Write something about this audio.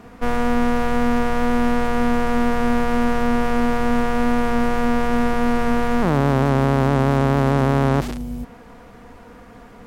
Tascam 246 (FF - STOP)
Induction coil pickup recording of a Tascam 246 four track cassette recorder. Recorded with a Zoom H5 portable recorder and a JrF Induction Coil Pick-up
fx, experimental, electronic, cassette